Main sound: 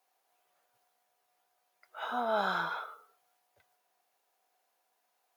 sigh